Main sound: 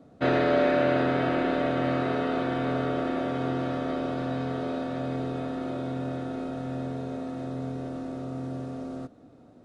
hiccup